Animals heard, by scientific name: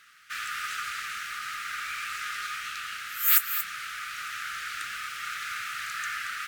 Poecilimon hoelzeli